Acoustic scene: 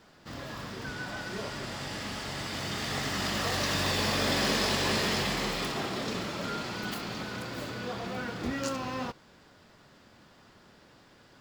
street